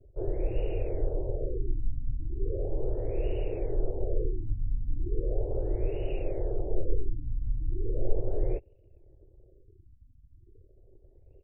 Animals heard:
Hermit Thrush, Red-eyed Vireo